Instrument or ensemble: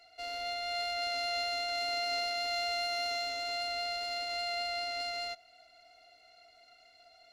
violin